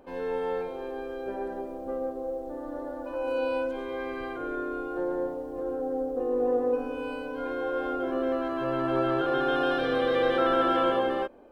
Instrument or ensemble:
wind octet